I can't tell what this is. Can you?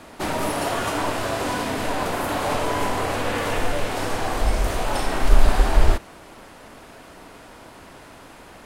Maharaj Market, Krabi, Thailand
Market environment, Sellers shouting, People buying and selling.
Recorded the 14/11/2013, at 9:20 am.
buying, freshmarket, market, people, selling